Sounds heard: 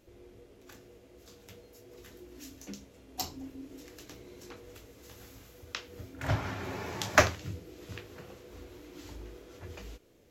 footsteps, light switch, wardrobe drawer open close